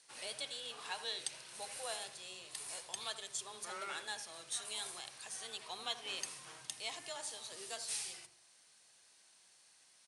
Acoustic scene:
restaurant